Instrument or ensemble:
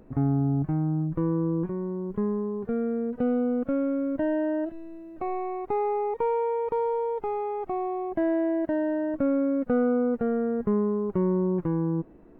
electric guitar